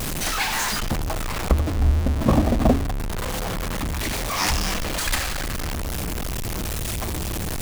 AAD Front Door Open Interior 1
This is one of our raw recordings no treatment. This is an M-S Stereo recording and can be decoded with a M-S Stereo Decoder.
House, Open, Creepy, Old, Close, Wood, Creak, Door, Squeak